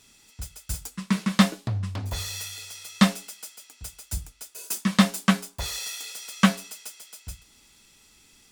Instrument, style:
drum kit, rock